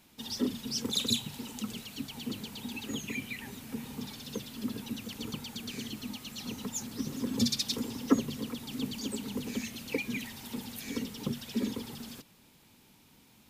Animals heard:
Mariqua Sunbird, White-headed Buffalo-Weaver